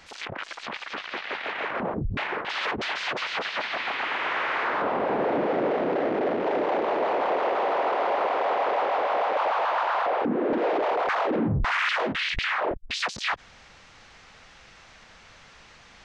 Evolving delay feedback loop
Pure nonsense. Lovely textures to be abused creatively. Made with SoundToys' Echoboy Jr.